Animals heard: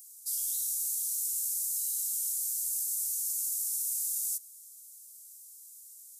Blue Jay, Red-eyed Vireo